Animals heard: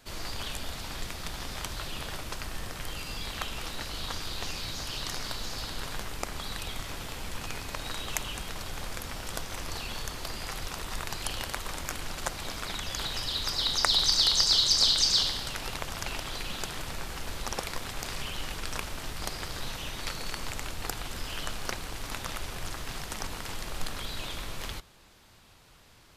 Black-throated Green Warbler, Eastern Wood pewee, Hermit Thrush, Ovenbird, Red-eyed Vireo